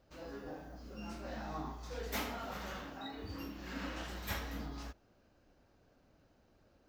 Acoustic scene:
crowded indoor